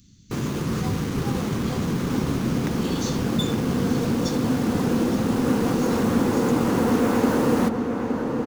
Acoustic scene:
subway